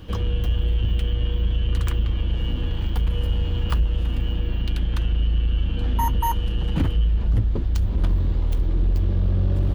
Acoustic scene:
car